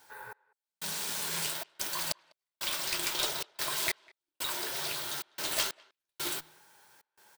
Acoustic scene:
restroom